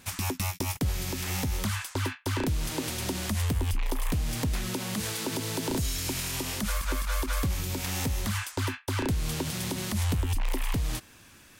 Dubstep FL Studio + Vital Test
A pretty cool totally loopable dubstep test. Made in FL Studio 20.
hard, glitch-hop, techno, dance, hardstyle, fx, dub-step, reverb, panning, sound, pan, dubstep, electro, house, echo, bounce, bomb, delay, drop, ambient, effect, club, electronic, minimal, dub, fail, rave, trance, acid